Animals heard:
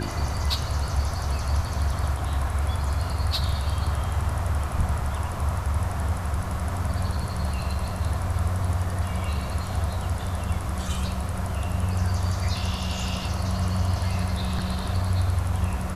Common Grackle, Red-winged Blackbird, Song Sparrow, Swamp Sparrow, Wood Thrush